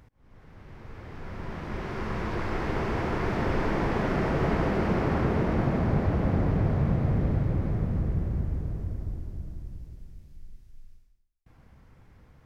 Coastal Freight
Pad sound, reminiscent of the surf hitting a ship, as heard from the inside of the ship.